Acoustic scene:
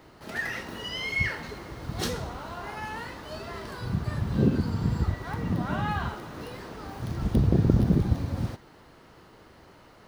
residential area